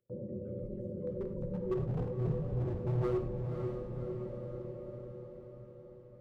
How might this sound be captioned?
haunting ambient lunar soundscape
soundscape, ambient, lunar, haunting